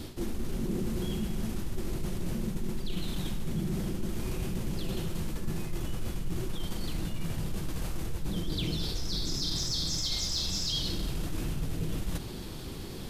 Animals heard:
Blue-headed Vireo, Hermit Thrush, Ovenbird